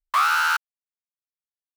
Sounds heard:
alarm